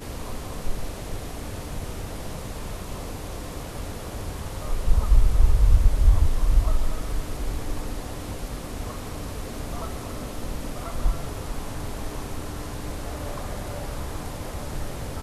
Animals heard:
Canada Goose